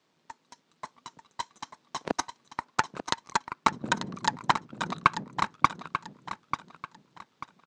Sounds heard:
animal